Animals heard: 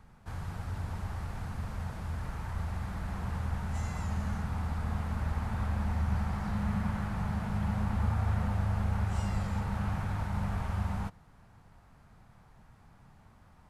Gray Catbird